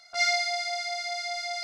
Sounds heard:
accordion, musical instrument, music